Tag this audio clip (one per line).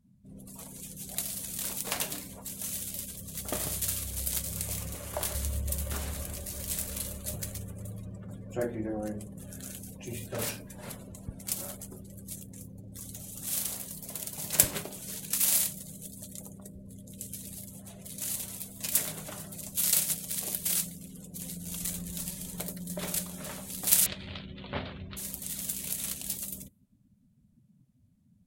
beaded
curtain